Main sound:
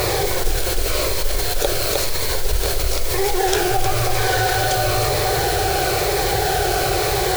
mosquito